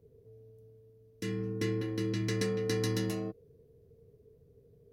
Hitting metal tray
bell, Clang, metal, metallic